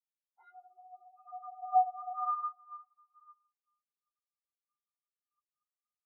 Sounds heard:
dishes and pots and pans, domestic sounds and home sounds